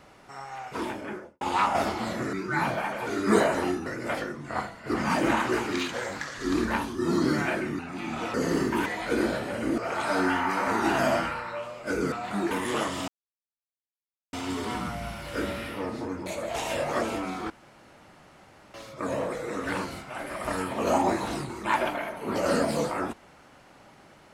Zombie Group 8A
Multiple people pretending to be zombies, uneffected.